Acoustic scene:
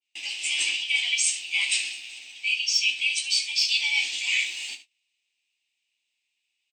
subway